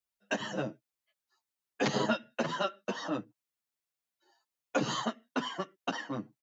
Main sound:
cough